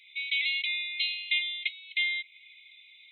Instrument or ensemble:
acoustic guitar